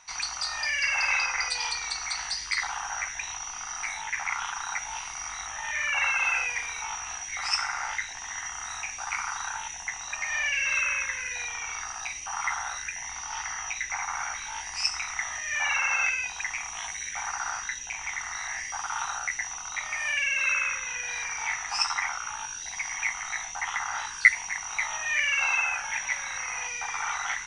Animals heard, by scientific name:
Dendropsophus minutus, Dendropsophus nanus, Leptodactylus podicipinus, Phyllomedusa sauvagii, Physalaemus albonotatus, Pithecopus azureus